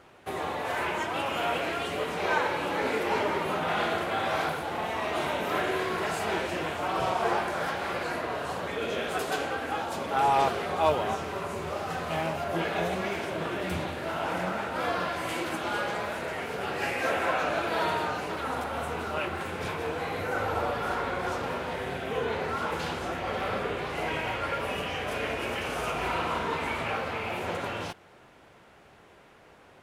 This is 12-22-07, outside The Pantages Theatre, Hollywood, CA.
ambiance, ambling, cheering, crowd, loud, people, street, theatre